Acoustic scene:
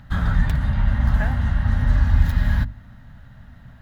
car